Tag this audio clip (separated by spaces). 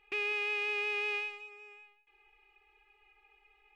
multisample reaktor